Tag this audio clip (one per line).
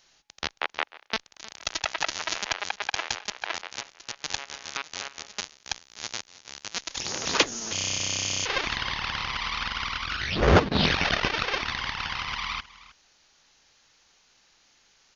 bending
bug